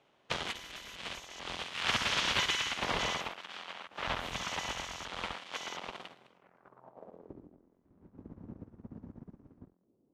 Electromagnetic Waves on a Macbook Pro
This is the sound of electromagnetic waves from a Macbook Pro.
Design, Electromagnetic, Glitchy, Noise, scientific, SciFi, Sound, Static, Waves